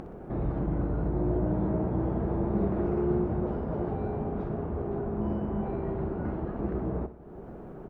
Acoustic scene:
bus